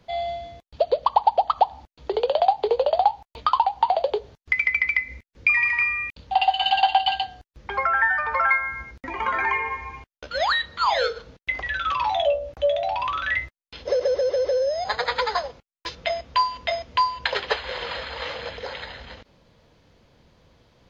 Various sound effects from children's toys edited together. All are on a low quality speaker, but are usually unique. All spoken word sounds as well as specific things like laughs or animal sounds are in different sounds. They range from real sounds like cowbells and car horns to blings and ascending synth sounding noises for a correct answer. (some tags describe one or two sounds in a long list, so listen to all of them if you're looking for something specific)